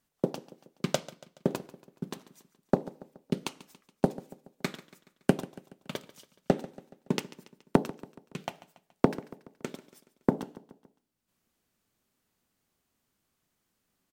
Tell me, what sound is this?
01-15 Footsteps, Tile, Female Heels, Slow Pace
Female in heels walking on tile
female, flats, footsteps, heels, kitchen, linoleum, tile, walking